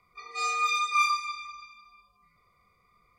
The stools in the operating theatre, in the hospital in which I used to work, were very squeaky! They were recorded in the operating theatre at night.
percussion, stool, metal, squeak, hospital, friction